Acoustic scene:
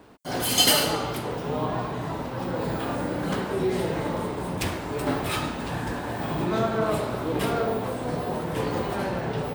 crowded indoor